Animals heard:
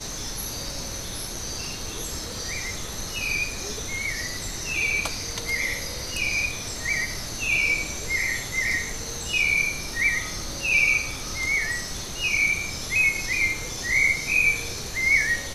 Amazonian Motmot, Black-billed Thrush, Undulated Tinamou, unidentified bird